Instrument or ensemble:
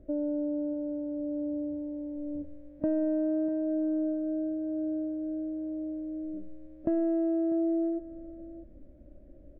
electric guitar